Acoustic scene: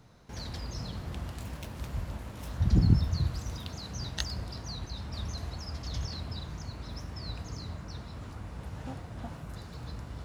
park